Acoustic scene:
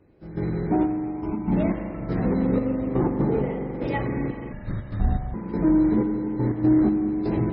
crowded indoor